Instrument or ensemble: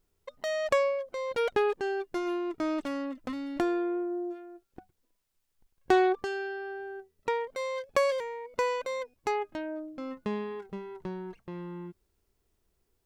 acoustic guitar